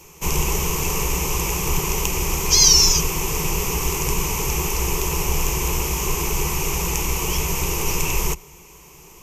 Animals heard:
Hawaii Amakihi, Red-billed Leiothrix